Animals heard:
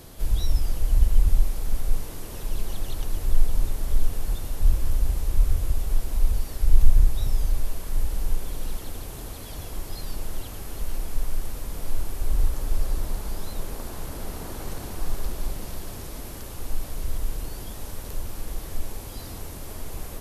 Hawaii Amakihi